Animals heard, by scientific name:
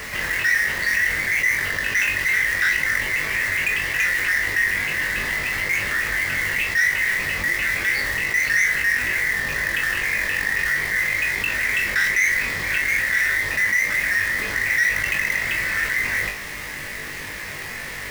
Boana bischoffi, Boana leptolineata, Sphaenorhynchus surdus